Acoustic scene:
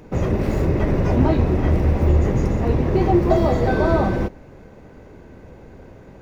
bus